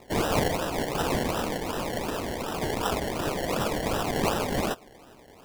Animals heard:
Ovenbird, Red-eyed Vireo, Wood Thrush